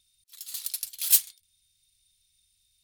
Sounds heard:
cutlery and silverware, domestic sounds and home sounds